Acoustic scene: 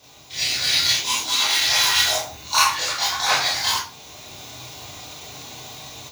restroom